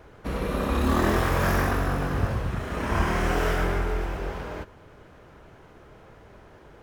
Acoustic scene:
residential area